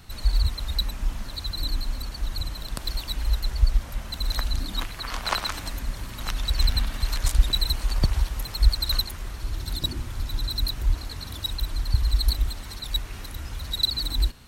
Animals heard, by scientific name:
Gryllus pennsylvanicus